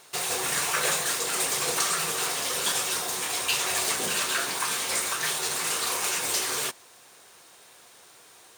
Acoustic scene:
restroom